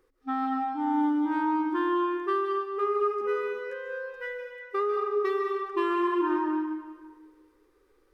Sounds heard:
wind instrument and woodwind instrument, musical instrument, music